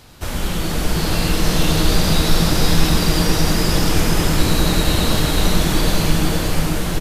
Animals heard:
Black-throated Blue Warbler, Red-eyed Vireo, Winter Wren